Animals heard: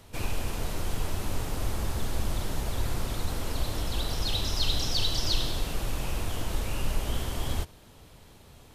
Ovenbird, Red-eyed Vireo, Scarlet Tanager